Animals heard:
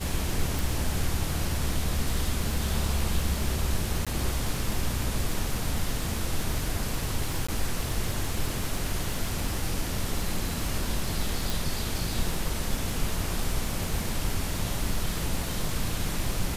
Black-capped Chickadee, Ovenbird